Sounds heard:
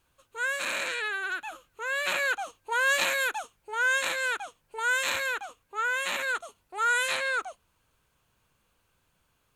crying and sobbing, human voice